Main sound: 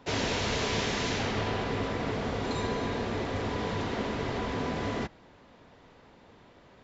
fan